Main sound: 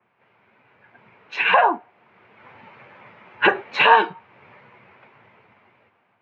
sneeze